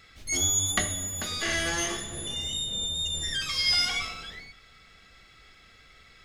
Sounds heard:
squeak, door, domestic sounds and home sounds